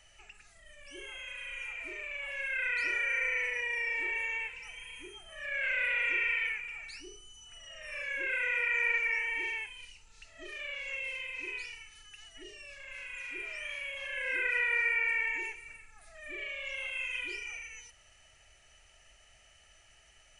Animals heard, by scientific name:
Leptodactylus labyrinthicus, Physalaemus albonotatus, Physalaemus cuvieri